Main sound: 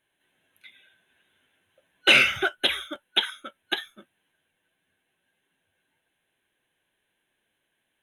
cough